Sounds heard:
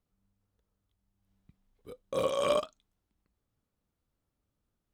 burping and eructation